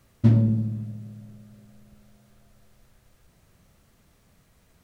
tom - Gretsch Cat Maple 10 - buzz - 1
Gretsch Catalina Maple tom. 10 inch.
10, drums, gretsch, high, maple, tom